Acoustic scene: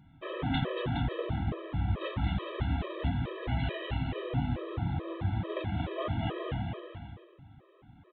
bus